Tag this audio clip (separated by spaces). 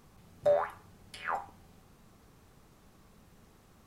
bounce cartoon jews-harp jump platformer